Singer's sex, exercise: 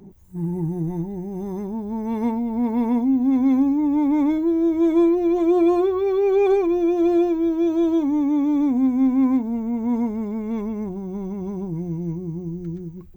male, scales